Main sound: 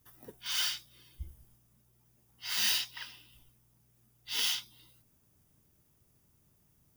sniff